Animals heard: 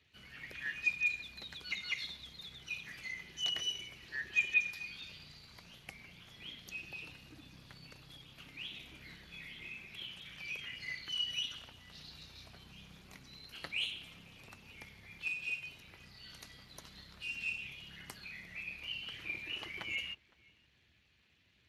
Iiwi, Red-billed Leiothrix, Warbling White-eye